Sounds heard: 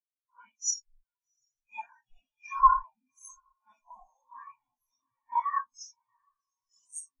whispering, human voice